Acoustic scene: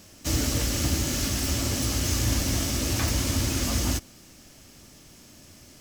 crowded indoor